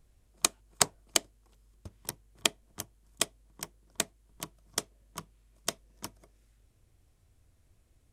light switch3
Essen, Germany, January2013, SonicSnaps